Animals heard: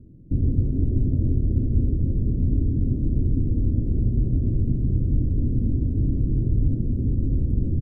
Northern Cardinal